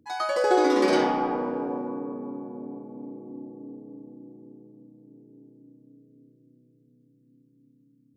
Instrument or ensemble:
dan tranh